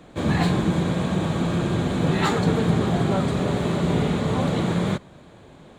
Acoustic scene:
subway